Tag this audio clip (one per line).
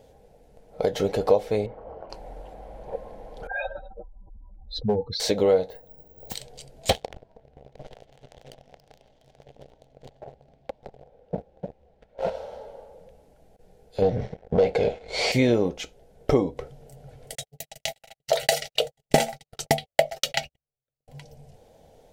cigarette
coffe
morning
needs
poop